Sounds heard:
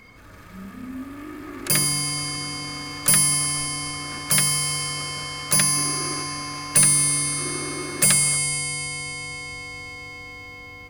clock, mechanisms